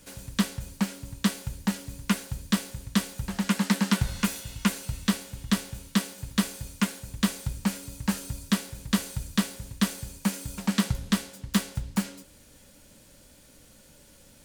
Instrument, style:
drum kit, punk